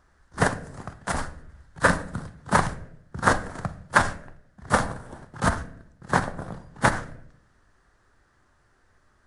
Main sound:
footsteps